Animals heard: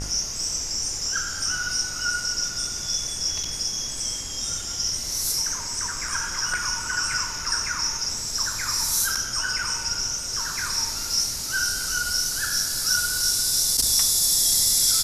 Amazonian Grosbeak, Thrush-like Wren, White-throated Toucan